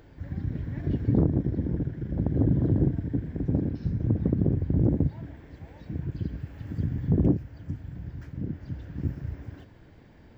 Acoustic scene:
residential area